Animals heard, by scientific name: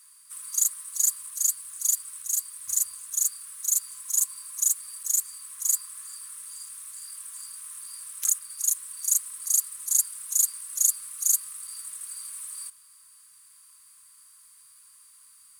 Pholidoptera macedonica